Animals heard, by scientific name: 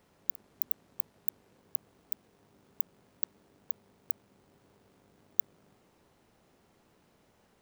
Cyrtaspis scutata